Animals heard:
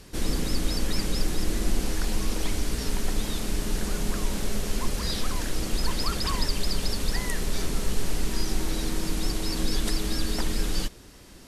Chinese Hwamei, Hawaii Amakihi